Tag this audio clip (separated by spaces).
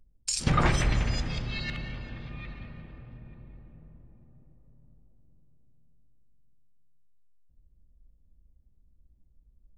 thrill pitch metal sound shift stinger slam